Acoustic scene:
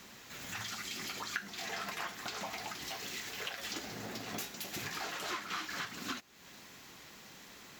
kitchen